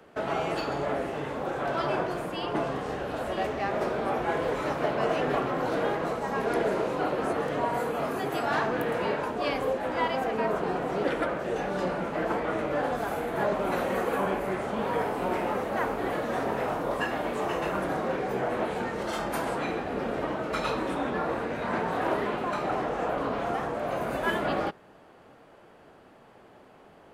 Bukarest 2015 Restaurant Terasse mittags MS
A large restaurant terrace in Bukarest, Romania, pedestrian zone, no music, talking, cutlery ...
Air, Ambiance, Open, People, Restaurant, terrace